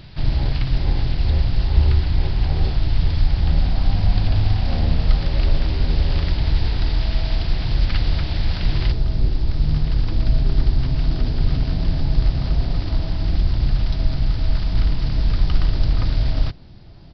This is a recording of a magnificent thunder, that continued all night long. In the background you can hear the wind blowing in the leafs, in the trees. You can also hear a farmer working in the fields, harvesting. Right after the first big thunder you may notice the distant sound of a scooter driving away. Then suddenly comes the heavy rain and some more thunder. I think this actually is a spooky recording, because the farmers machines gives a very special dark sound. After i recorded this, it got too windy to continue recording.
This was recorded with a TSM PR1 portable digital recorder, with external stereo microphones. Edited in Audacity 1.3.5-beta on Ubuntu 8.04.2 Linux.